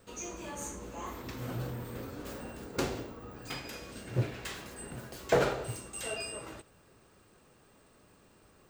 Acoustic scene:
cafe